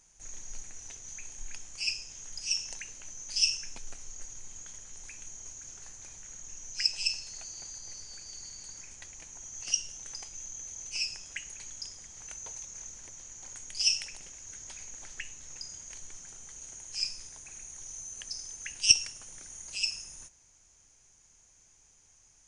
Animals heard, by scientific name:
Dendropsophus minutus, Dendropsophus nanus, Elachistocleis matogrosso, Leptodactylus podicipinus